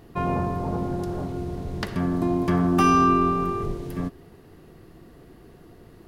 Guitar across the storm, rain and washing machine
An acustic guitar improvising with a storm and the washing machine accompanying. Recorded with a Zoom H1.
acoustic, guitar, storm